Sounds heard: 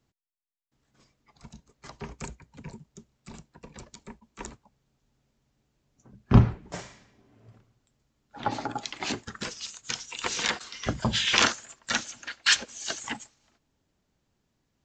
keyboard typing, wardrobe drawer open close